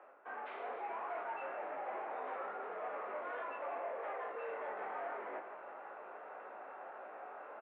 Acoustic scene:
crowded indoor